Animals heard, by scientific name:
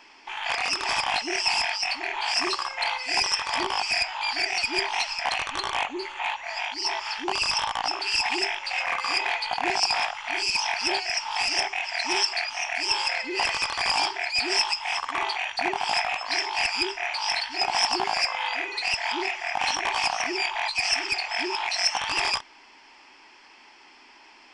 Boana raniceps, Dendropsophus minutus, Leptodactylus fuscus, Leptodactylus labyrinthicus, Phyllomedusa sauvagii, Physalaemus albonotatus, Scinax fuscovarius